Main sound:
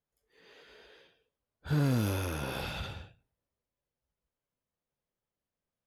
sigh